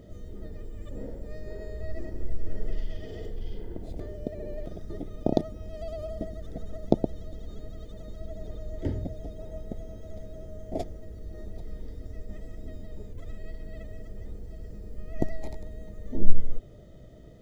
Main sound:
mosquito